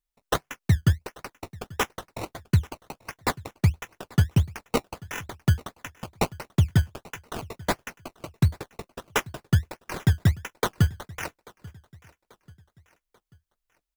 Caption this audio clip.
Hip-Hop Drum Loop - 163bpm
Hip-hop drum loop at 163bpm